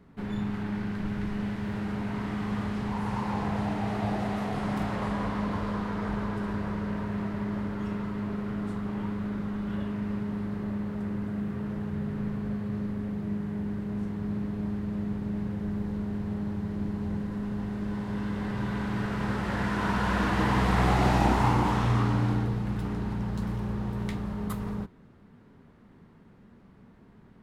Outdoor ambience
The side of a street with a few passing cars and the buzzing of a vending machine
ambient, traffic, general-noise, ambience, roomtone